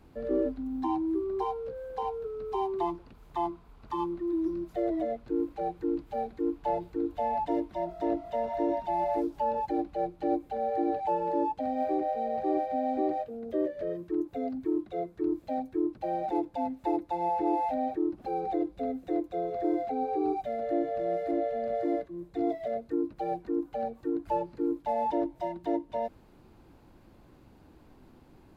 old organ grinder recorded on a Wednesday morning near Nollendorfplatz in Berlin Sept. 2008.
berlin, field, german, grinder, music, old, organ, recording